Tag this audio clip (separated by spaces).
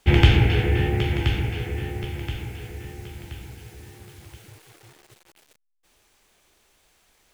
fx voice mystical hit